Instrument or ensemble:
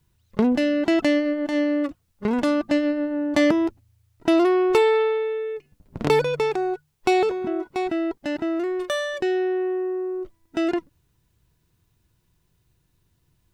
acoustic guitar